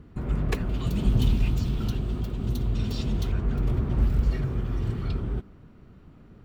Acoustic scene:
car